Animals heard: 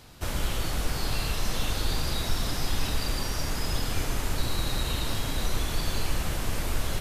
Black-throated Blue Warbler, Red-eyed Vireo, Winter Wren